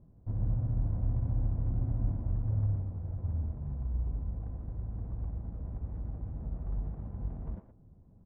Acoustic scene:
bus